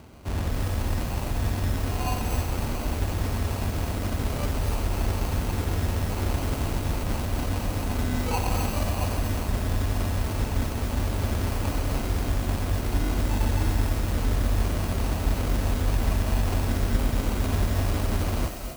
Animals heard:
American Crow, Golden-crowned Kinglet, Hermit Thrush, Ovenbird, Red-winged Blackbird